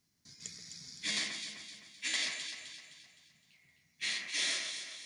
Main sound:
sniff